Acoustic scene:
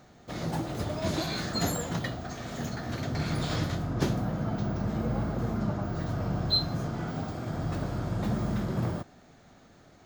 bus